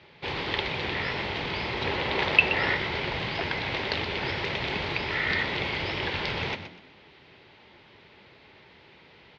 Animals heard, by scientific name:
Scinax perereca, Sphaenorhynchus surdus